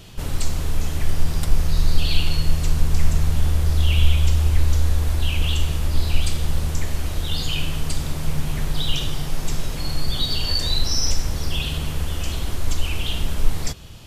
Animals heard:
Black-throated Green Warbler, Ovenbird, Red-eyed Vireo